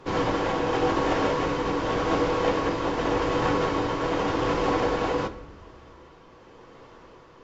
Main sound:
pump